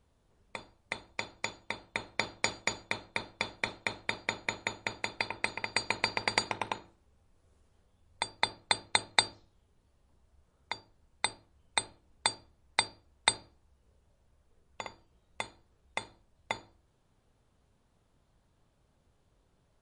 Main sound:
hammer